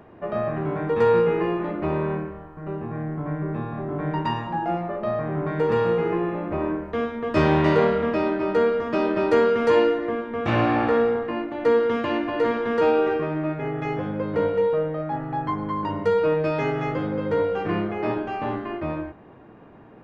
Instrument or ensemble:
solo piano